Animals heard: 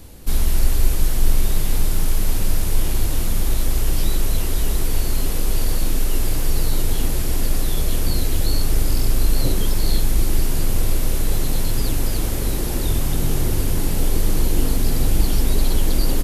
Eurasian Skylark